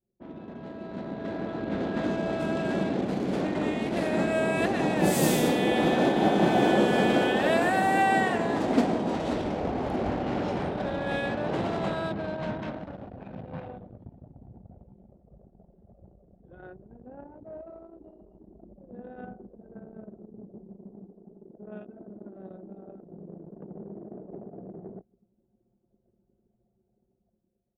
Singing with the station
A man singing with the sounds of the on coming train/ subway car, and mumbling along with the naturally amplified sound of the over head fluorescent lamps.